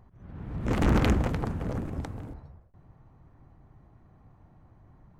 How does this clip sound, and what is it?
dropping a heap of small things
the noise of lots of small semi-soft objects dropping to the floor all at once.
dropping, drop, falling, crash, fall